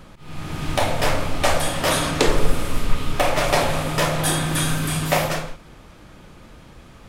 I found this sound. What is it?
Crane, Noises 01
An active crane that carries heavy objects, workers are pushing buttons and making all kinds of sounds and noises.
This sound can for example be used in real-time strategy games, for example when the player is clicking on a building/construction - you name it!
/MATRIXXX
area, builders, construction, crane, field, fields, machine, noise, noises, object, objects, work, workers, work-field